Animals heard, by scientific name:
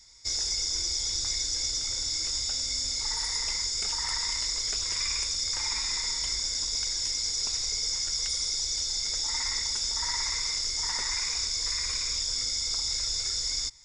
Boana albopunctata